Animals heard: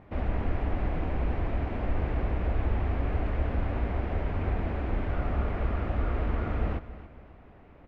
American Crow